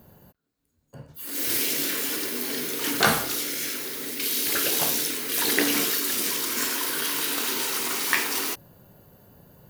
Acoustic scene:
restroom